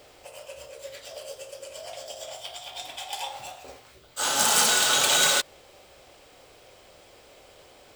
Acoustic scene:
restroom